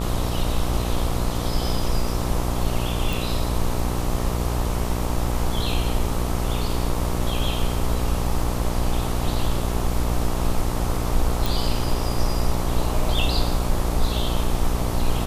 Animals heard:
Ovenbird, Red-eyed Vireo, Yellow-rumped Warbler